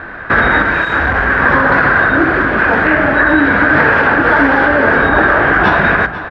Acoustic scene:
subway station